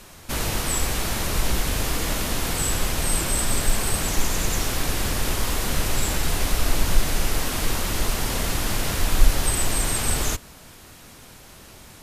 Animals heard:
Golden-crowned Kinglet